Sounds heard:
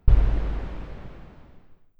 boom, explosion